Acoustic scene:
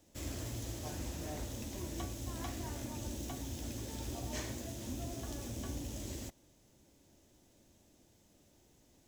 restaurant